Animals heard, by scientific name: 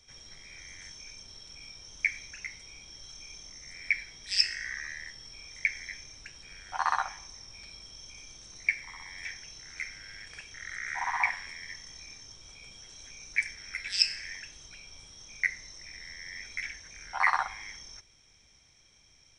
Dendropsophus minutus, Leptodactylus podicipinus, Phyllomedusa sauvagii, Pithecopus azureus